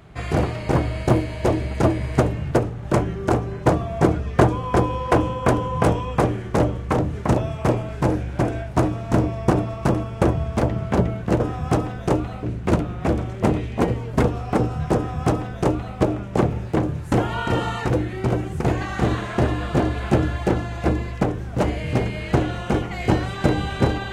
Indigenous Peoples Performance @ Seattle MLK Day March
Central District, Seattle, WA
MLK Day March
2018-01-15
I believe it was a collective of Indigenous Peoples performing this music, though I would love more context/information if you have any to provide.
DPA 4060 Microphones (stereo pair, binaural) -> Sound Devices MixPre 3